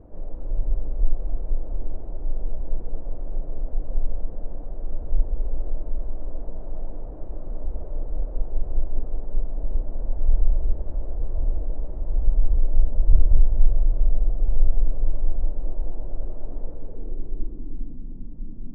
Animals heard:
American Pipit